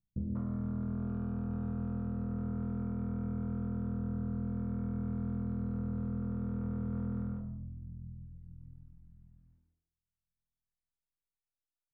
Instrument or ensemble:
contrabass